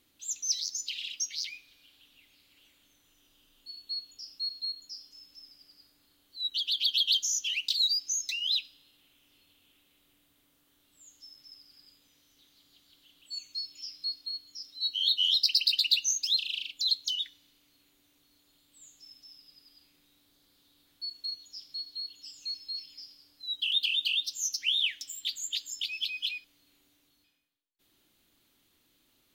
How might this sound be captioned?
Leppälinnun laulua, metsä. Taustalla kauempana muita lintuja. (Phoenicurus phoenicurus).
Paikka/Place: Suomi / Finland / Vihti
Aika/Date: 18.05.2000